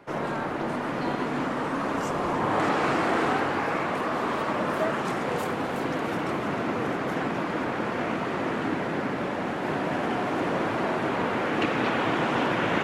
FX - tranvia doppler